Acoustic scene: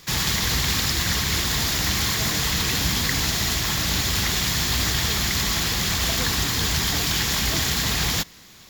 park